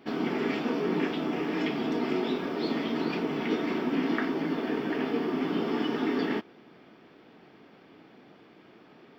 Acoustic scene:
park